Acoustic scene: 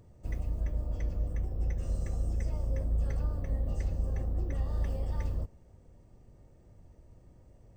car